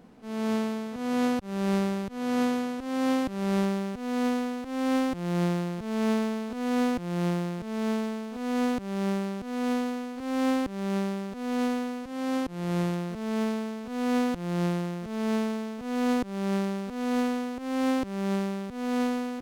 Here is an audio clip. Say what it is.
This is a little piece I created in FL studio after messing around with the stock synth plug-in. I felt as though someone can use it for a multitude of reasons.